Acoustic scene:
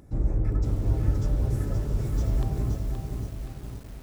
car